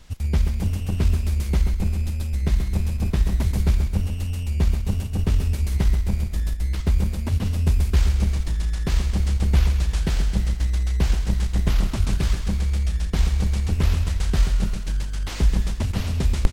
This is an 8-bit music loop made with Famitracker using the Triangle, Noise, and DPCM channel.